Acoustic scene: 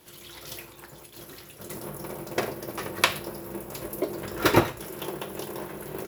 kitchen